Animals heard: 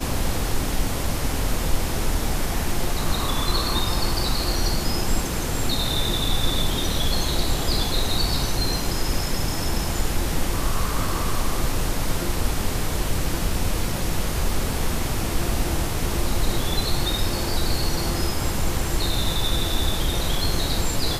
Hairy Woodpecker, Winter Wren